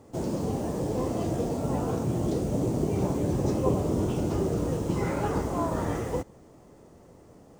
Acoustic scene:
park